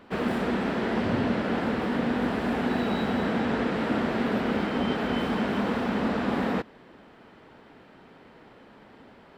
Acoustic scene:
subway station